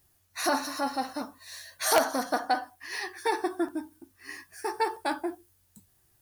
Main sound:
laughter